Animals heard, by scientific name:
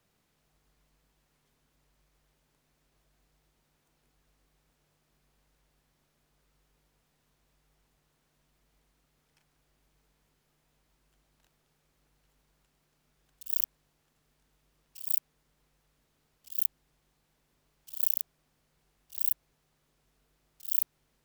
Metrioptera saussuriana